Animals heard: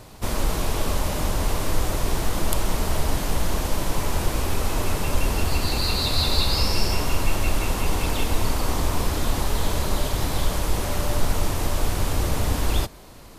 Black-throated Blue Warbler, Northern Flicker, Ovenbird